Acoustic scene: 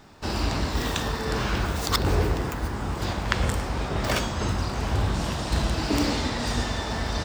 residential area